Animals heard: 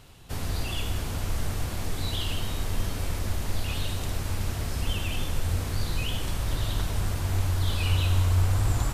Black-and-white Warbler, Hermit Thrush, Red-eyed Vireo